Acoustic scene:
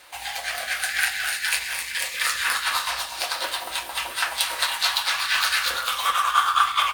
restroom